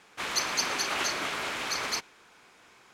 The first spring storm. The sound of rain, birds singing, thunder. April 2020.